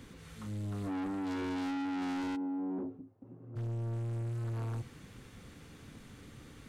Chair creaking on the floor
I move my chair and it creacks. Recorded with Oktava MK-419.
chair, room-recording, movement